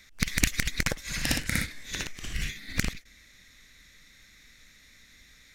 manipulated recording of the back of headphones being rubbed together